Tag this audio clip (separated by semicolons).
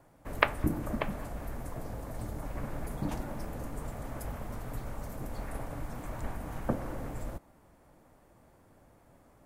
ambiance; ambience; battle; bomb; boom; explosion; explosions; field-recording; fire-crackers; firecrackers; fire-works; fireworks; neighborhood; new-years-eve; suburban; suburbs; war